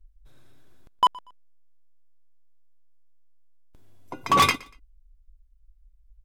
Glass Spirit bottles clanking
stereo, running, catering, field-recording, water